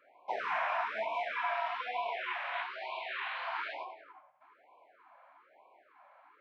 Jump scare sound used for unit 73- Sound For Computer Games
I made this sound by recording voice when I was raging playing video game, I pitched it down to like -20% + added reverb
■Audacity
■Blue Yeti
■Made at home, when playing game (Arma 3)
audacity, deep, horror, human, jump, pitch, reverb, scare, scary, scream, unit78, voice